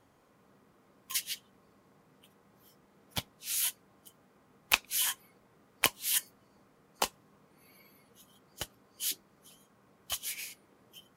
Lump hammer (wooden handle) being handled in various ways. Close mic with Tascam DR100. Cleaned up a bit (light compression).